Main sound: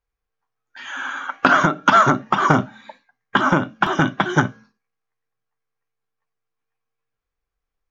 cough